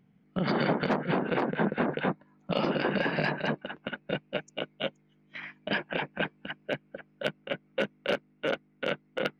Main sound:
laughter